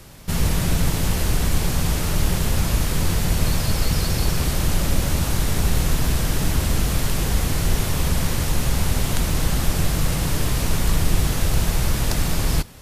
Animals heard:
Yellow-rumped Warbler